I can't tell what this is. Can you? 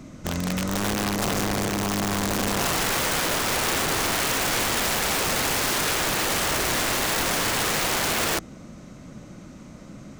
dishwasher start stop short
The short sound of a dishwasher, starting, pumping water in the machine and stoping.
Recorded with the Sound Devices MixPre-6 recorder and the Oktava MK-012 microphone.